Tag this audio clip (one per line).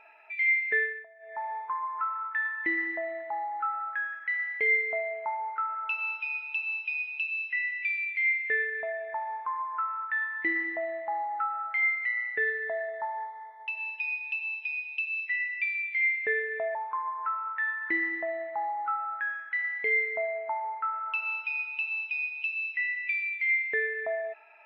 instrumental
music-box
classical